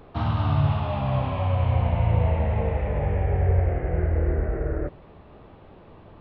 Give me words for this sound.
Made from female vocal samples and processed in edison wave-editor
descending, experimental, falling-pitch, female, power-down, stopping, switch-off, unplugged, vinyl, vocal, voice, winding-down